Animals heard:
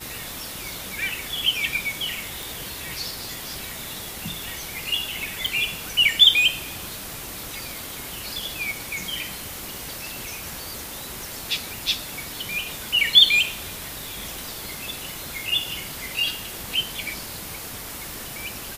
Northern Puffback, White-browed Robin-Chat